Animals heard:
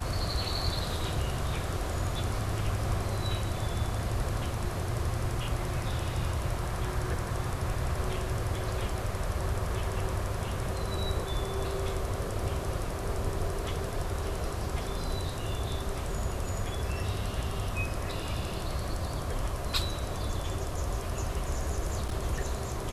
Black-capped Chickadee, Red-winged Blackbird